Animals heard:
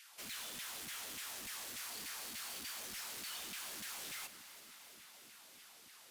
American Robin, Blue-headed Vireo, Hermit Thrush